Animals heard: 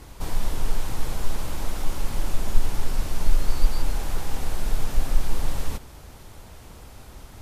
Yellow-rumped Warbler